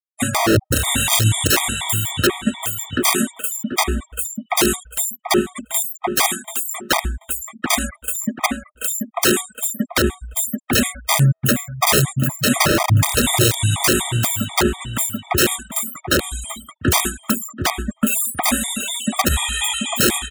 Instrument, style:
drum kit, country